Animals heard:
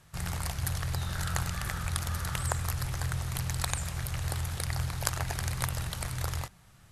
Tufted Titmouse